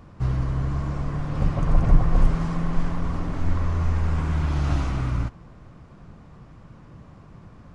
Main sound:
car